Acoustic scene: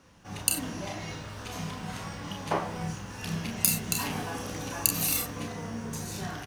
restaurant